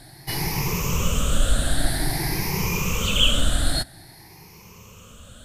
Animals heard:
Hermit Thrush, Red-eyed Vireo